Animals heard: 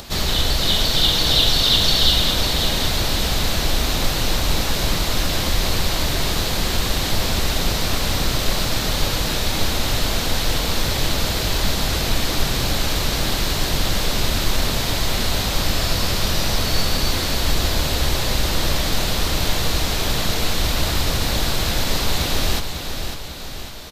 Black-throated Green Warbler, Ovenbird